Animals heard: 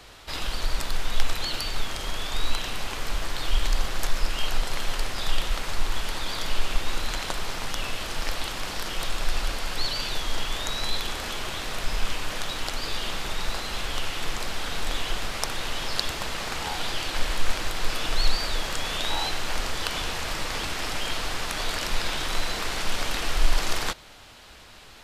Common Raven, Eastern Wood pewee, Red-eyed Vireo